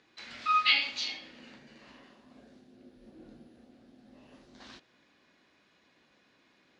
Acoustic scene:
elevator